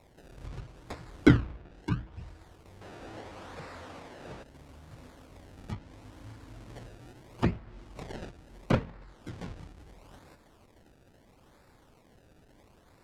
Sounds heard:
wardrobe drawer open close